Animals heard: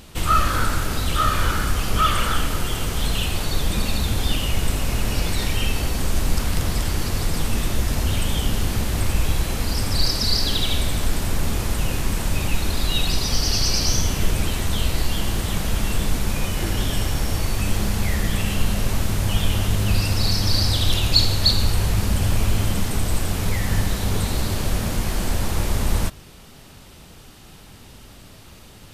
American Crow, American Robin, Black-throated Blue Warbler, Black-throated Green Warbler, Chestnut-sided Warbler, Mourning Warbler, Red-eyed Vireo, Scarlet Tanager, Veery